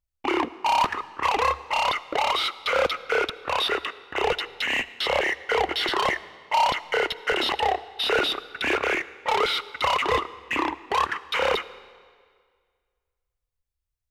I processed a synthesised voice heavily and made a cool sound with it.